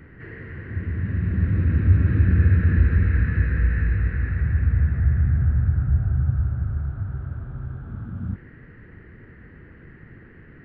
starting to better understand these very deep swooshes and film-like sound effects, first time i ever got purple on my waveform! hell yeah. bass. lol.
ambiance, ambience, ambient, atmosphere, bass, breath, dark, deep, delay, drone, echo, effect, electronic, experimental, fx, horror, long-reverb-tail, noise, pad, processed, reverb, sci-fi, sound-design, sound-effect, soundeffect, soundscape, technique, thunder, vocal, voice